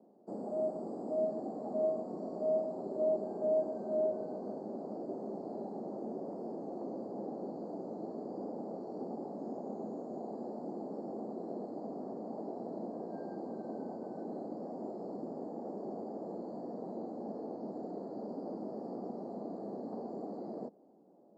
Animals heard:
Amazonian Pygmy-Owl, Little Tinamou, Tawny-bellied Screech-Owl